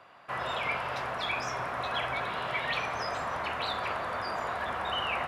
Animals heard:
Gray Catbird